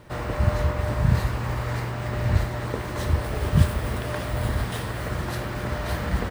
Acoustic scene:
residential area